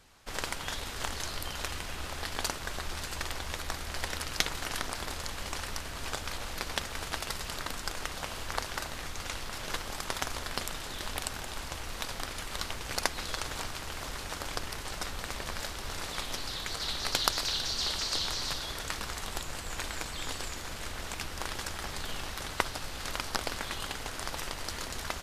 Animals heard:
Black-and-white Warbler, Blue-headed Vireo, Ovenbird